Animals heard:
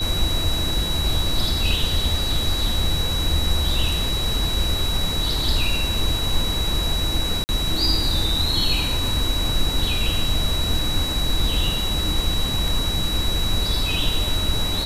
Eastern Wood pewee, Ovenbird, Red-eyed Vireo